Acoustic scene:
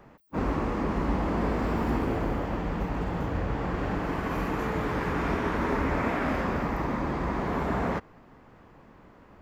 street